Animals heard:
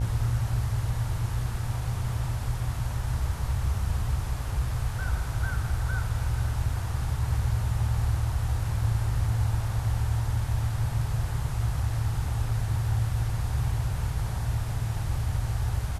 American Crow